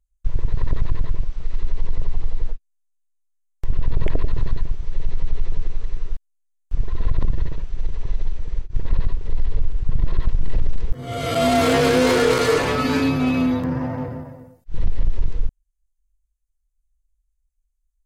A beast growls and then roars. Originally Created to add some flare to a rather pathetic sounding clip from Final Fantasy X.
frightening, roar, dragons, scary, snarl, Godzilla, monsters, Auron